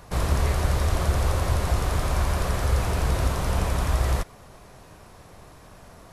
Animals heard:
Red-winged Blackbird